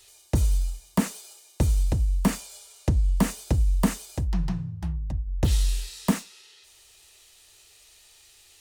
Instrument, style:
drum kit, rock